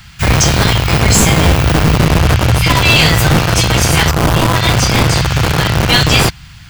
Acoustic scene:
subway